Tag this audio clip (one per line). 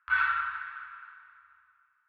bell
hit
xjhall